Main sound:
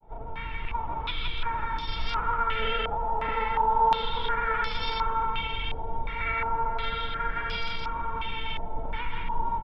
mosquito